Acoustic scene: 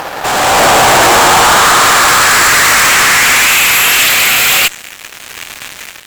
street